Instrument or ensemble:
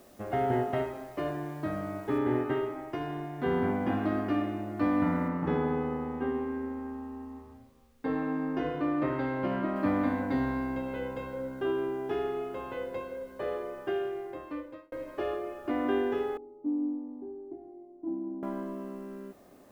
solo piano